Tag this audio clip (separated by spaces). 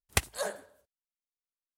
Impact Voice Female